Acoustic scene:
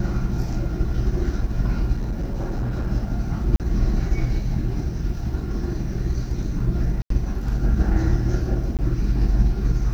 elevator